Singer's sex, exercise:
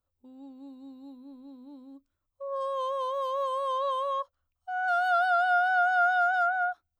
female, long tones